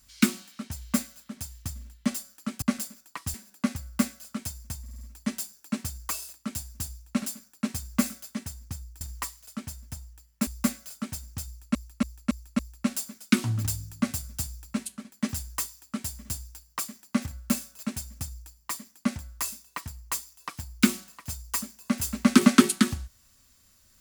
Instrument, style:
drum kit, middleeastern